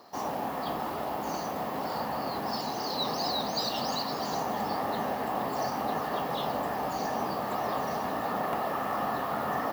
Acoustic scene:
residential area